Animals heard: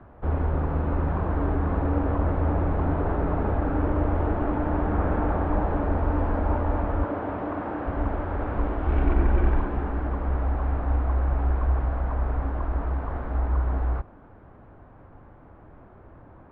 Black-throated Blue Warbler